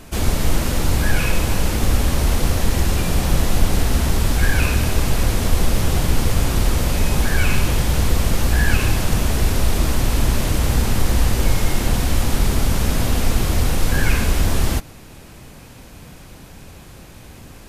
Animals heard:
Blue Jay